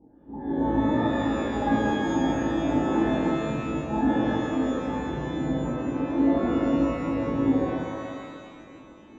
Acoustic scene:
crowded indoor